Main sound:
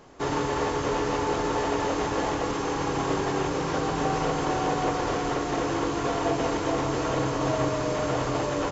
pump